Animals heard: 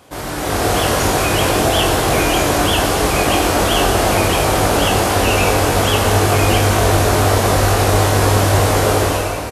American Robin